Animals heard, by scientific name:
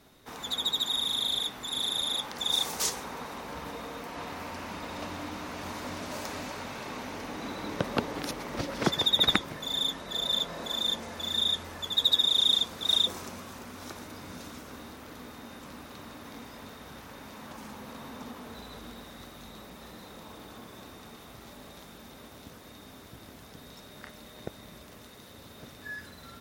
Teleogryllus commodus